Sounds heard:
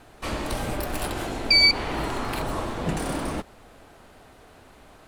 alarm